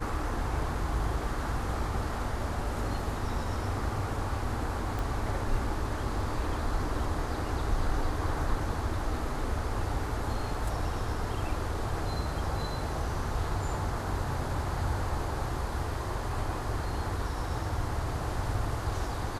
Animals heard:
Eastern Towhee, Song Sparrow, Swamp Sparrow, unidentified bird